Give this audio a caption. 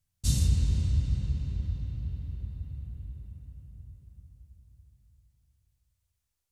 Kick-bomb sound made in FL Studio. 4 Different kicks layered with a crash and a lot of reverb. Carefully EQ'd and compressed for maximum impact.